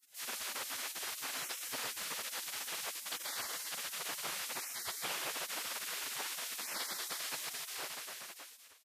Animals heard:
Black-throated Green Warbler, Pine Warbler, Red-eyed Vireo